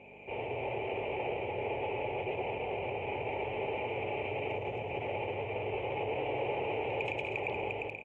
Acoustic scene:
car